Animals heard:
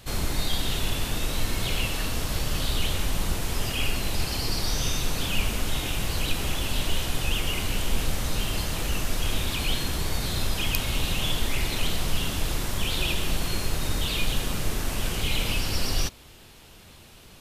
American Robin, Black-capped Chickadee, Black-throated Blue Warbler, Eastern Wood pewee, Red-eyed Vireo